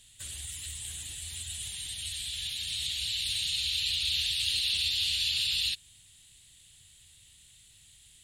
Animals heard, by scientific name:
Henicopsaltria eydouxii